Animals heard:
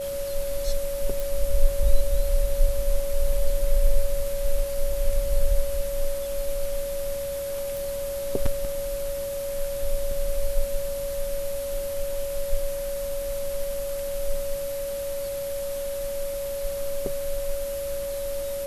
Hawaii Amakihi